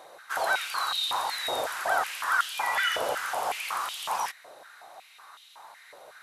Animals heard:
American Crow, Eastern Kingbird, Red-winged Blackbird, Wood Thrush